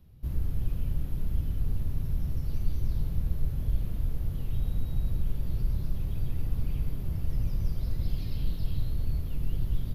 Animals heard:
Chestnut-sided Warbler, Eastern Wood pewee, Mourning Warbler, Ovenbird, Red-eyed Vireo, Scarlet Tanager, White-throated Sparrow